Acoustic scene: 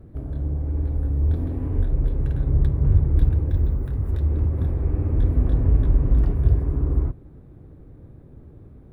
car